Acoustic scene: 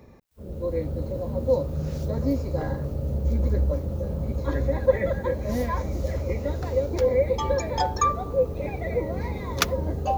car